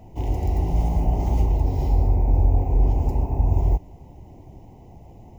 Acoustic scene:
car